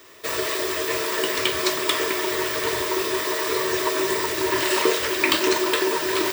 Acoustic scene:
restroom